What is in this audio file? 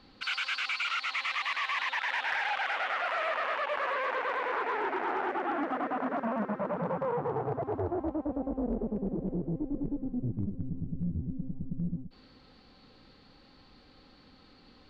Harsh, distorted dropping filter sweep from a Clavia Nord Modular synth.
bleep, clavia, distorted, drop, filter, fx, harsh, modular, sweep